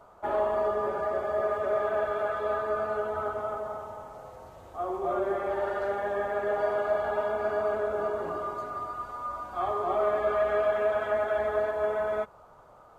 Marrakech Call to lunchtime prayer
The call to prayer from several mosques in the Marrakech medini. This is the call to prayers at around 12.30 on Thursday 16th December 2015. It was recorded using the ASR Android application on a Sony Xperia E6653 mobile phone. I was located on the roof terrace of Riad Dar Zaman in Marrakech Medina.